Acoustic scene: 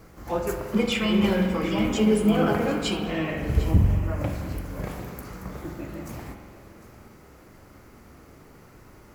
subway station